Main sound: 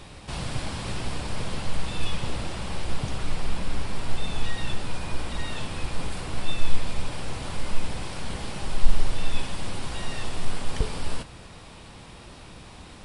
bird chirp